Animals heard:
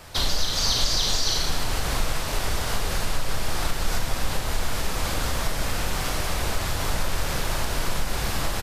Ovenbird